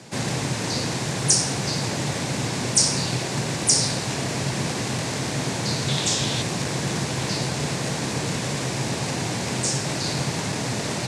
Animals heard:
Eastern Chipmunk